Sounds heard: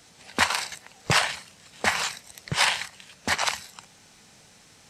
walk and footsteps